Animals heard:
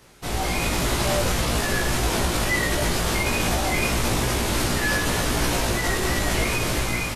Yellow-backed Oriole